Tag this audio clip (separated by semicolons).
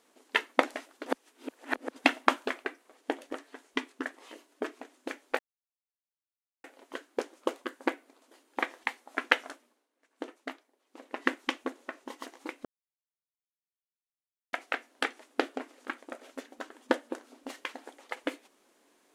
Action; Battle; Fight; Foley; Shoes; Shuffle; War